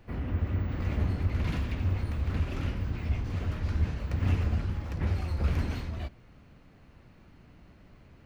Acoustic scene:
bus